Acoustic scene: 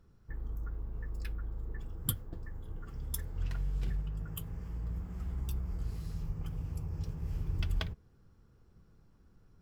car